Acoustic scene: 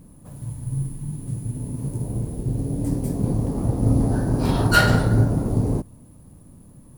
elevator